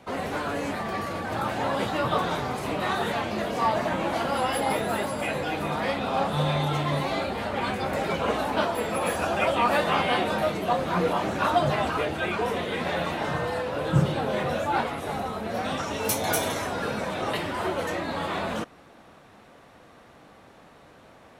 Ambiance - Restaurant, Chinese Wedding 2
Chinese wedding dinner at a restaurant.
Recorded on a Zoom H4n recorder.
ambiance, ambient, asian, chinese, dinner, field-recording, party, restaurant, wedding